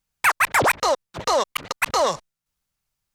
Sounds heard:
scratching (performance technique), musical instrument, music